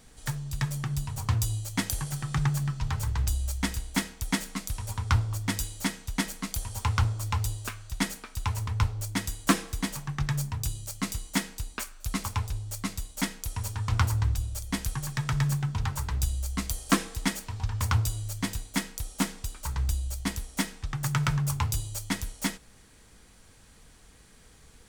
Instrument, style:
drum kit, latin